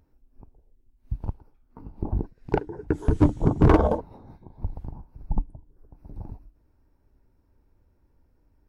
just shifting the mic around
object, shift